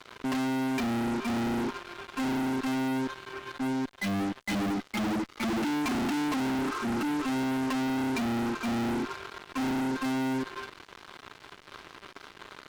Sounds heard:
marimba and xylophone, mallet percussion, percussion, musical instrument, music